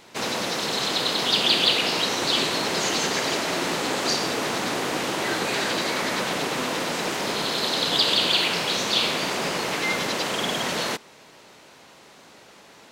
20120609 forest spring 01
Spring ambiance in Mediterranean forest, with wind noise and many birds calling (warblers, oriole, cuckoo). Recorded at the Ribetehilos site, Doñana National Park (Andalucia, S Spain)
warbler, Mediterranean, spring, wind, forest, oriolus, spain, woodpecker, field-recording, Donana, golden-oriole, cuckoo